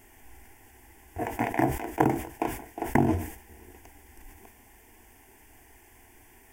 romper esplotar arrancar